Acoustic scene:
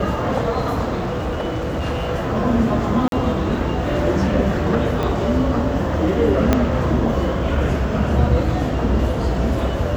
crowded indoor